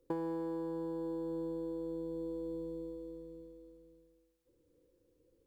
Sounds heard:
acoustic guitar, guitar, plucked string instrument, musical instrument, music